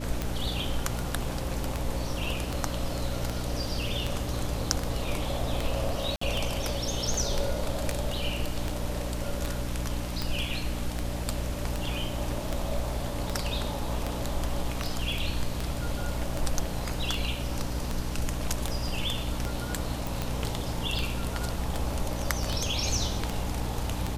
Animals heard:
Black-throated Blue Warbler, Blue Jay, Chestnut-sided Warbler, Red-eyed Vireo